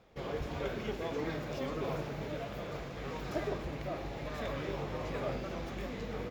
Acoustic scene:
crowded indoor